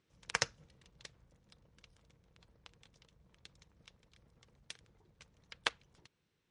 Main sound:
fire